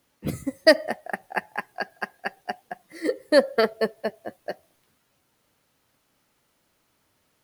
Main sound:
laughter